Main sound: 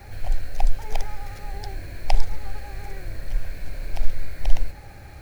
mosquito